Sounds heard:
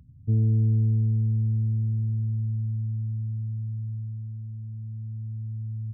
bass guitar, guitar, plucked string instrument, musical instrument, music